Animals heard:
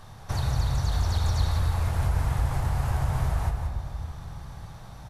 Ovenbird